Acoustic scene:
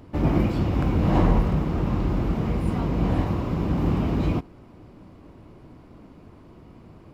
subway